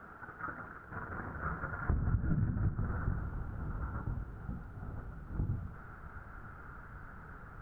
Huge thunder was recorded on 30th-31st of July, nighttime in a thunderstorm occured in Pécel,
Hungary.
player.
field-recording, rainstorm, thunder, thunderstorm, weather